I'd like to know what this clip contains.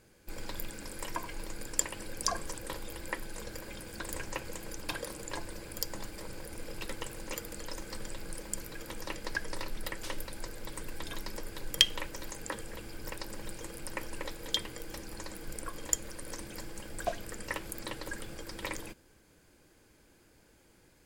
Running water out of a bathroom faucet